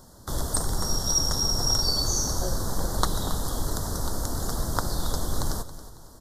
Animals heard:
Black-throated Green Warbler, Red-eyed Vireo